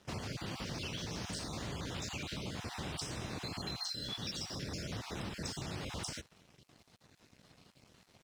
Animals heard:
Black-throated Blue Warbler, Black-throated Green Warbler, Eastern Chipmunk, Red-eyed Vireo